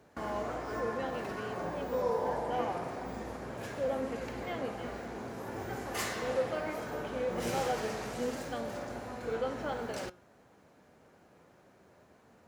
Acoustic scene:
crowded indoor